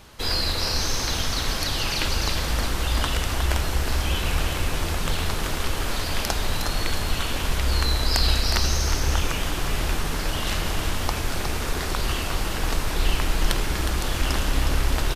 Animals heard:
Black-throated Blue Warbler, Eastern Wood pewee, Ovenbird, Red-eyed Vireo